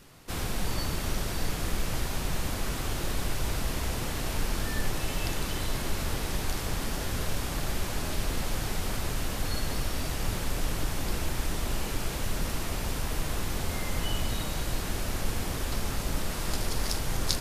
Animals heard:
Hermit Thrush